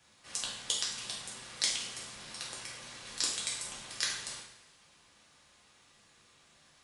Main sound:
rain